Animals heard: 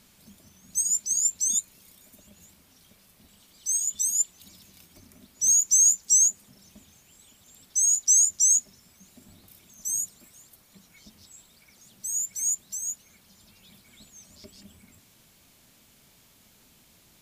Red-cheeked Cordonbleu